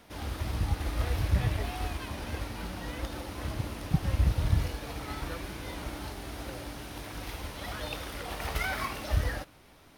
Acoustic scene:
park